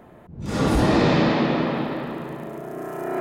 Fight intro
Music intro for the final boss fight - classic 90s style video-game
arcade, console, final-boss, games, video-games